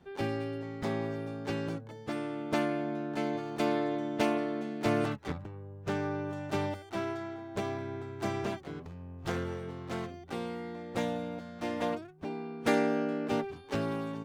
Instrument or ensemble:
acoustic guitar